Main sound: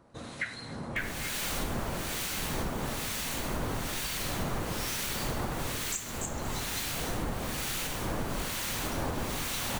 bird chirp